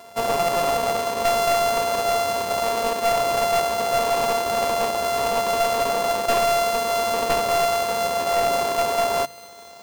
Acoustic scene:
restaurant